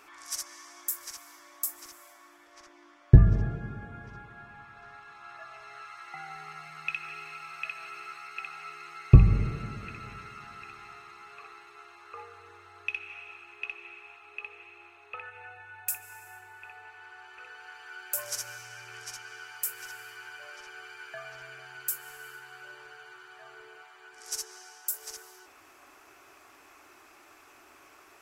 run of the mill Suspense/Horror background music. Have fun with it!Made using FL Studio 11 using samples from MusicRadar's 1000 Sample Pack and internal synths/mixing plugins.
ambience, atmosphere, background, cinematic, horror, movie, music, suspense